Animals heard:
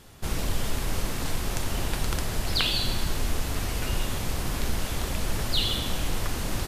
Blue-headed Vireo